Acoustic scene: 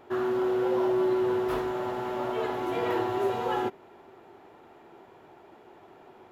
cafe